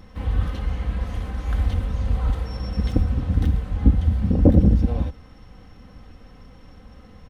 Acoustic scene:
residential area